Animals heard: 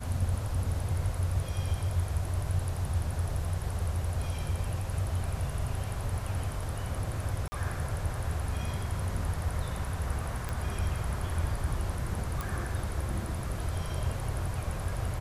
Blue Jay, Red-bellied Woodpecker